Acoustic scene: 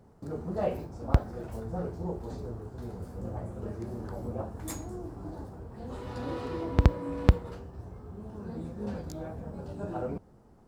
crowded indoor